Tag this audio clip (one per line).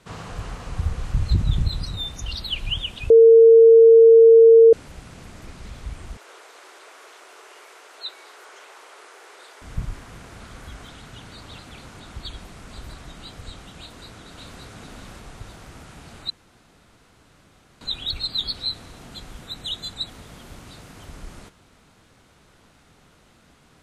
bird
finch